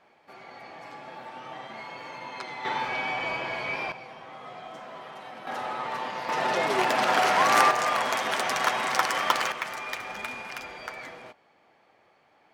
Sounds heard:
applause, crowd, cheering, human group actions